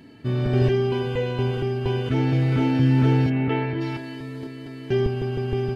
Smooth Piano Loop
Downtempo, Loop, Piano